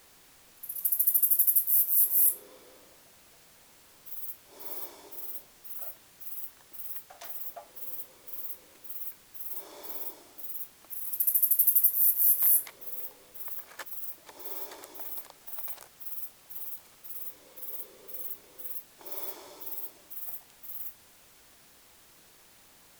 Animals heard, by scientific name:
Neocallicrania selligera